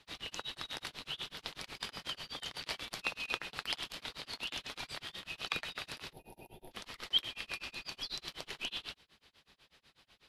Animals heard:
Iiwi